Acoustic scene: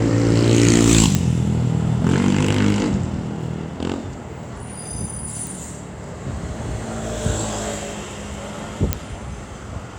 street